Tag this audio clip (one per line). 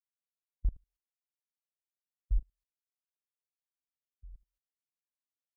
office
plastic-bottle
coller
water-cooler-bottle
office-cooler
boom